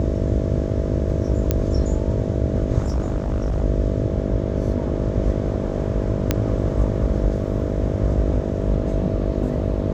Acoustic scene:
subway